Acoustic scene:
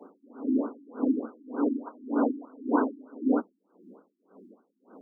restaurant